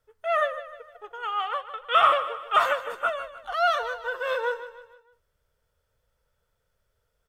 fear crying 3
Woman crying in fear, pain & horror
fear, horror, woman-crying